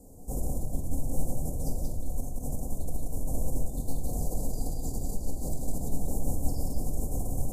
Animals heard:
Eastern Wood pewee, Ovenbird, Red-eyed Vireo